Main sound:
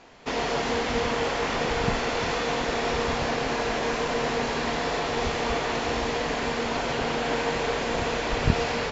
fan